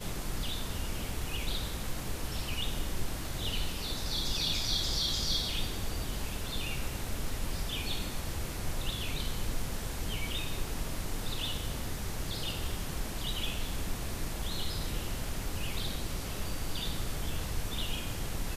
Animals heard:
Black-throated Green Warbler, Ovenbird, Red-eyed Vireo